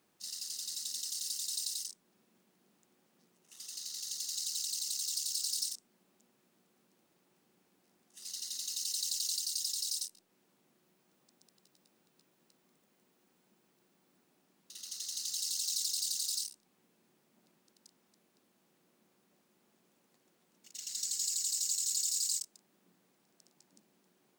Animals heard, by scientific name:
Chorthippus biguttulus